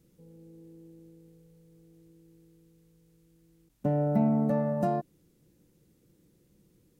Some chords played on my Pilarte classical guitar using my thumb nail. E minor, A minor, D minor, G, C (add9). Recorded on my Yamaha Pocketrak and edited in Sony Vegas. There is a hiss. Thanks. :^)-
a, c, d, e, major